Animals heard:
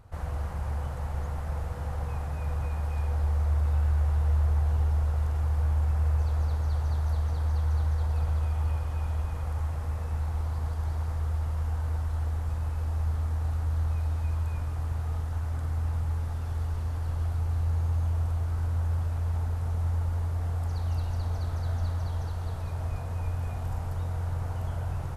Swamp Sparrow, Tufted Titmouse, unidentified bird